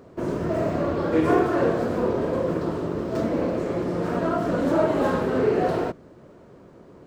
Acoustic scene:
subway station